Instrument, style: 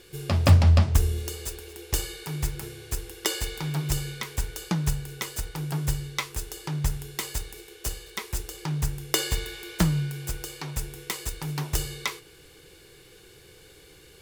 drum kit, afrocuban